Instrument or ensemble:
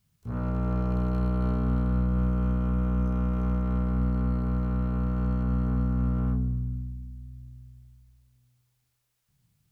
contrabass